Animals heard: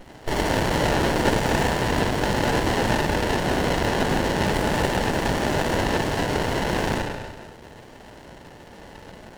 Black-capped Chickadee